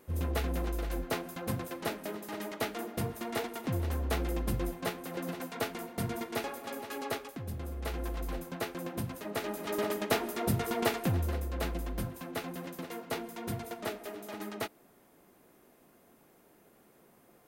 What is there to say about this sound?
Groove-synth-loop-130-bpm
rave, techno